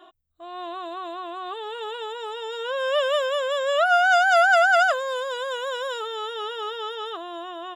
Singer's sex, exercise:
female, arpeggios